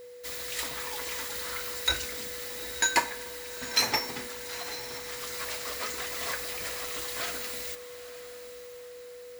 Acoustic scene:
kitchen